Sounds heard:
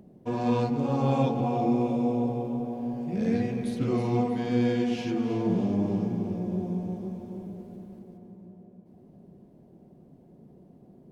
singing, musical instrument, human voice, music